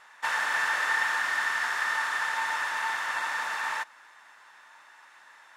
Part of assortment of sounds made with my modular synth and effects.
soundscape, drone, pad, ambient, atmosphere, dark